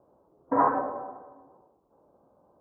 Metal scrape 1
Recording of metal scraping against a cement surface.
metal, steel, scrape